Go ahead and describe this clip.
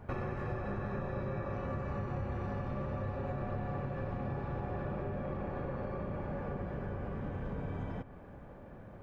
A spacey soundscape I did in MetaSynth.